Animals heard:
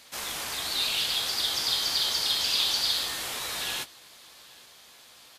Hermit Thrush, Ovenbird, Red-eyed Vireo